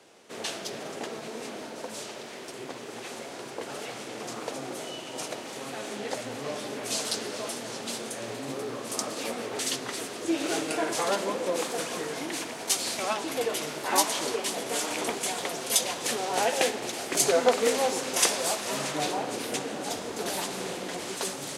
20100402.Gent.Sint Baafskathedraal.02
ambiance inside Saint Bavo Cathedral (Sint Baafskathedraal) in Gent, Belgium. Feet dragging, heel tapping, quiet talk. Olympus LS10 internal mics
cathedral, ambiance